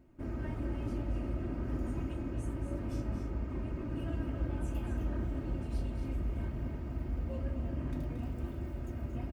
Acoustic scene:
subway